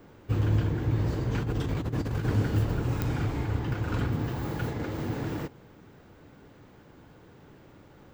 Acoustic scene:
bus